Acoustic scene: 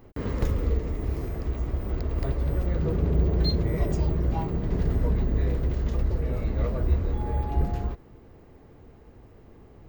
bus